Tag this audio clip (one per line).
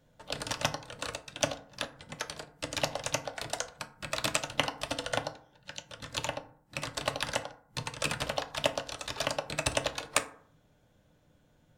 brown
cherry
cherrymx
computer
ergonomic
keyboard
keystroke
kinesis
mechanical
mx
type
typing